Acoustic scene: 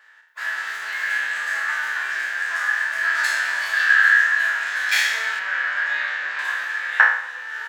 cafe